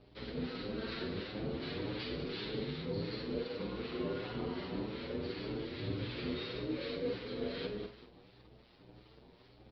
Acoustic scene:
subway station